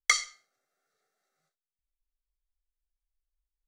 Sticks of God 021
god, real, stick